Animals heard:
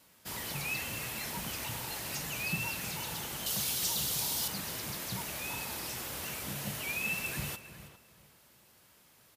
Blue-naped Mousebird